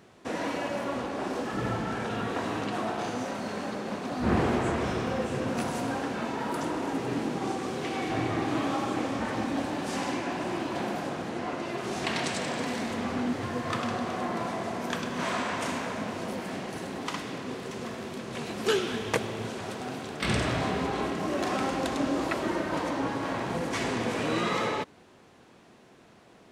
21 08 08-15 00-Museo de Arte comtemporaneo
We’re at the entry hall of the Museum. A very spectacular room, very wide and plenty of people. We hear voices of people talking, almost dissolved by the very much reverberated murmurs of the rest of the crew at the hall. When not talking, the sounds of the visitors walking fulfill the soundscape. There’s some kind of religious solemnity at the place: no louder voices could be heard, no irregular walks, not even a hit breaking the harmony… Nothing. Everything is perfectly combined at the sound side of the experience, so, art and beauty, could also be heard.